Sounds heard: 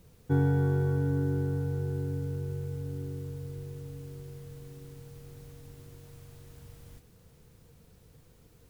strum, guitar, plucked string instrument, musical instrument, music